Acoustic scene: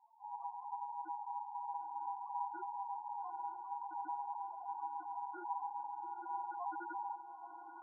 bus